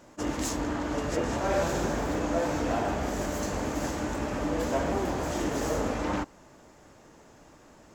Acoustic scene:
subway station